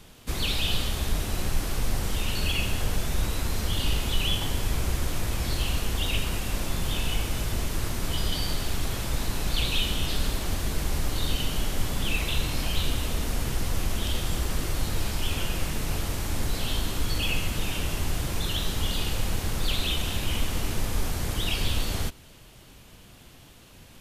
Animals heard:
Eastern Wood pewee, Red-eyed Vireo